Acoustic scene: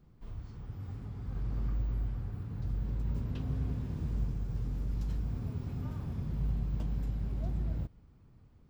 bus